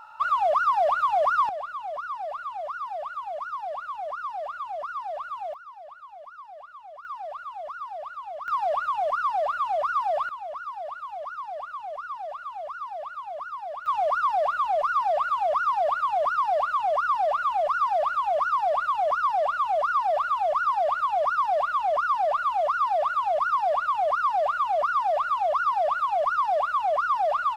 A looping siren sound for any use.
loop, sfx, siren